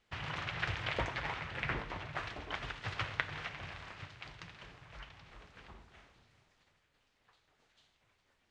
Rockfall in mine
Stereo field recording. While entering a chamber inside an abandoned lead mine, my foot dislodged a rock and started a slide amongst some spoil beneath me. Recording chain Rode NT4>FEL battery pre amp>Zoom H2 line in.
mine, field-recording, rockslide, falling, landslide, tumbling, xy, cavern